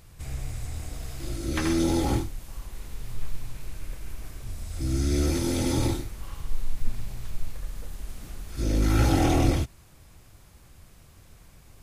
3/8/2011 - Fifth day
Night ambience in Albergue Acuario (Santiago de Compostela, Galicia, Spain). This sound (and the next one, Snoring Symphony part 3) are the second and third movements of the Snoring symphony of Camino de Santiago (and we would say one of the most representative sounds of the Camino).
This final part features much more calmed snores with a lot of breath (air).
The recording was made with a Zoom H4n. Like the recording of the first snoring symphony, there is a lot of background noise due to the low mic-recording level. We really need to get better in recording snoring symphonies!